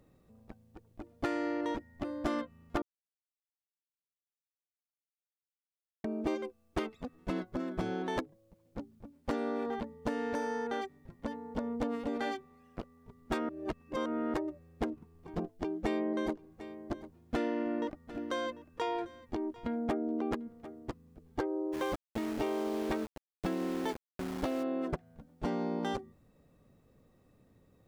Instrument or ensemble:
acoustic guitar